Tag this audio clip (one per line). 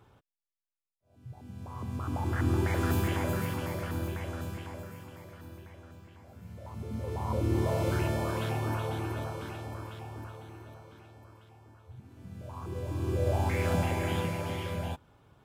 ambiance
hypno
sample
psy
analog
chord
electronic
trance
sound
dark
goa